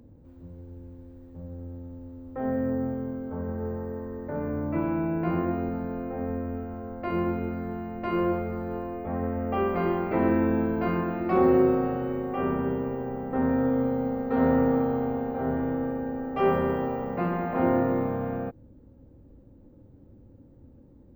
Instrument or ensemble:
solo piano